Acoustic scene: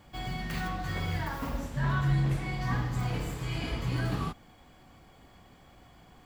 cafe